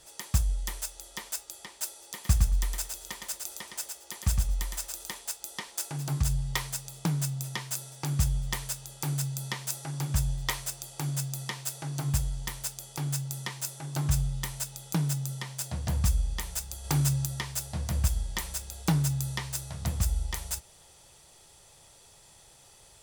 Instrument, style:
drum kit, afrocuban